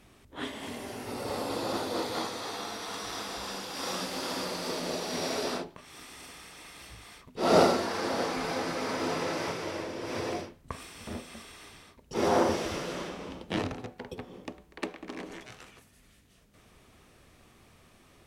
gonflage ballon1
various noises taken while having fun with balloons.
recorded with a sony MD, then re-recorded on my comp using ableton live and a m-audio usb quattro soundcard. then sliced in audacity.
air, balloon, field-recording, fun, indoor, inflate, noise